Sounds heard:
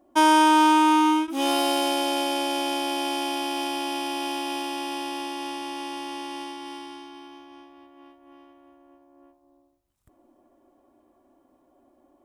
harmonica, musical instrument, music